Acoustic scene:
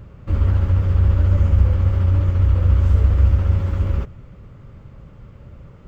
bus